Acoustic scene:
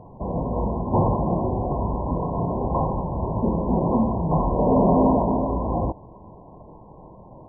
restaurant